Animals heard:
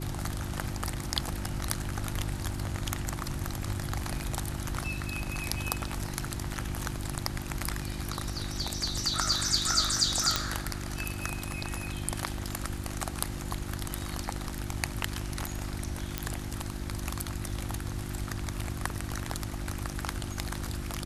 American Crow, Ovenbird, Tufted Titmouse